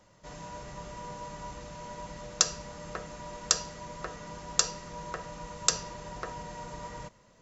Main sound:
valve